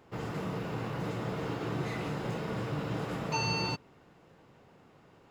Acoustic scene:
elevator